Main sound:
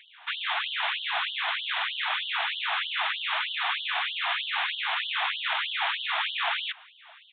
fan